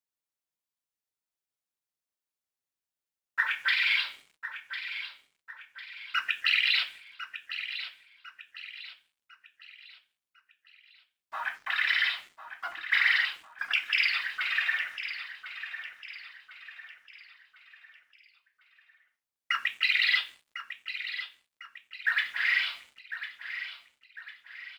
Quail Sound
Recorded at Santoe _ Ghana. Hearing little birds background.